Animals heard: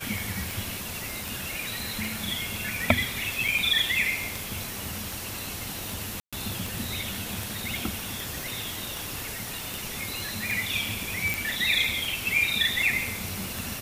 White-browed Robin-Chat